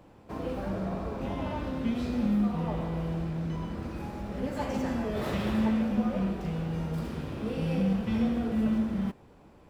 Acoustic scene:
cafe